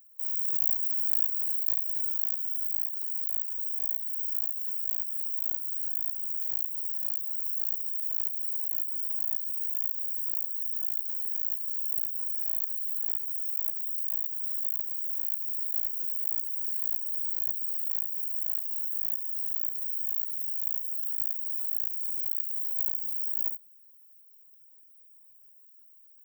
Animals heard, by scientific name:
Metrioptera prenjica